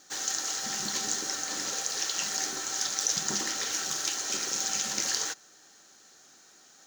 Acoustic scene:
restroom